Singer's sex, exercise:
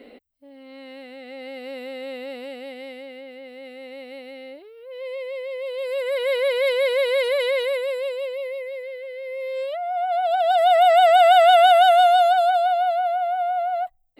female, long tones